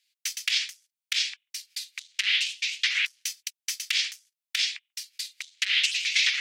140 dubstep loop 5
Genre: Dubstep
Tempo: 140 BPM
Made in reason
Enjoy!
140, bpm, drum, dubstep, hihat, kick, loop, snare